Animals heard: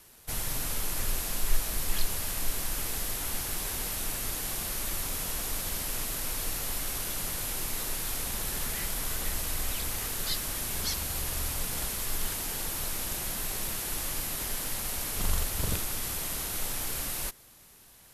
Erckel's Francolin, Hawaii Amakihi, House Finch